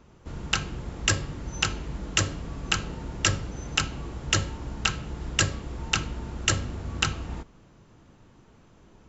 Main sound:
valve